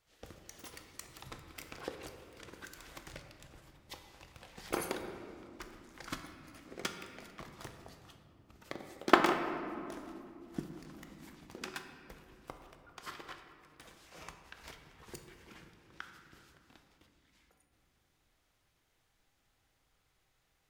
FOLEY briefcase handling
briefcase, handling